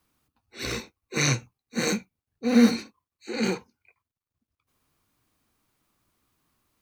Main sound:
throat clearing